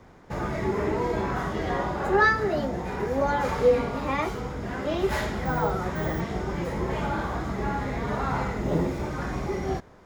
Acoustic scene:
crowded indoor